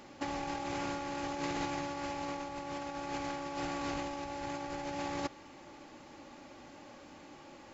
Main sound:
fan